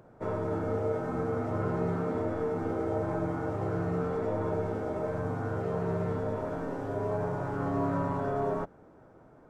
11102013 space gaming
I made this track out of the following tracks for a friend of mine's gaming project. He wanted something simple and small for a game that is set in space.
-Rama
Sound-Track, Game, Space